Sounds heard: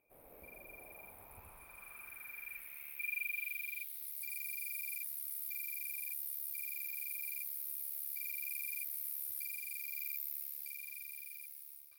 cricket, insect, wild animals, animal